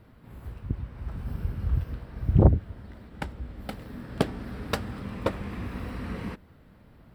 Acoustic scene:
residential area